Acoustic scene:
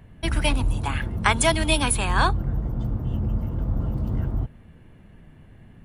car